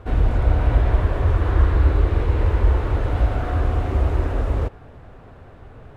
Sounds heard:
aircraft, vehicle